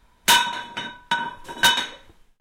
Various sounds from around my kitchen this one being a china breadbin
breadbin, kitchen